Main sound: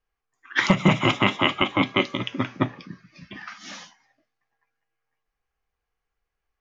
laughter